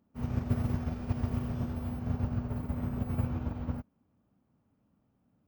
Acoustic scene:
bus